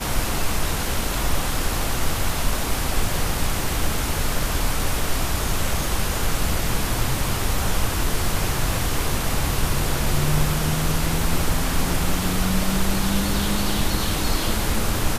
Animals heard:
Blackburnian Warbler, Ovenbird